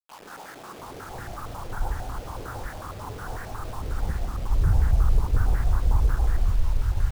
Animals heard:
American Crow